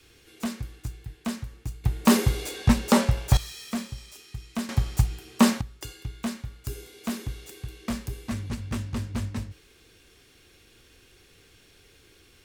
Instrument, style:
drum kit, rock